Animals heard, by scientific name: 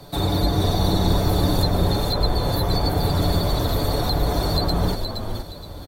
Ornebius aperta